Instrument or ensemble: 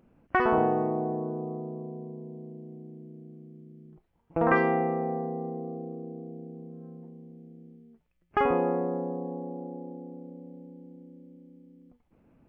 electric guitar